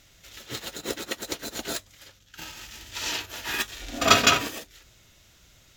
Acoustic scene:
kitchen